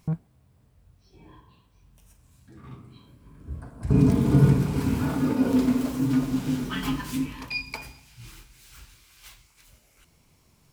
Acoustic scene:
elevator